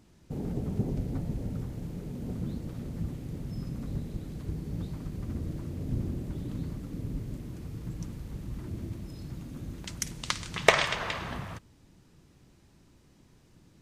thunder ontop Pinnacle Mt
Two distinct claps of thunder. The THIRD clap was a once in a lifetime capture as the lightning can be distinctly heard as it splits the nearby air. I recorded this in Flat Rock North Carolina atop Pinnacle Mountain. I've geotagged the location.